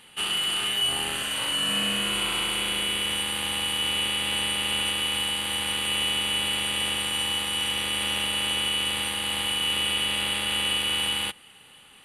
Binaural Ringmod Texture from Reason Subtractor and Thor Synths mixed in Logic. 37 samples, in minor 3rds, C-1 to C8, looped in Redmatica's Keymap. Sample root notes embedded in sample data.
Binaural, Multisample, Ringmod, Synth, Texture